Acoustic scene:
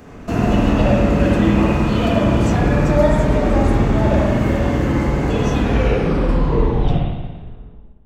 subway